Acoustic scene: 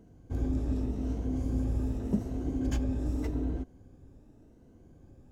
bus